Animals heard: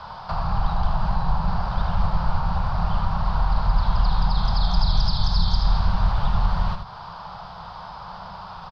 Ovenbird, Red-eyed Vireo